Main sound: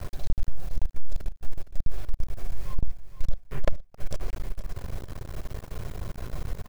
mosquito